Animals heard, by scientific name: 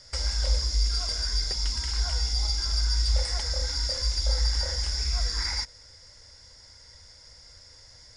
Boana albopunctata, Boana lundii, Physalaemus cuvieri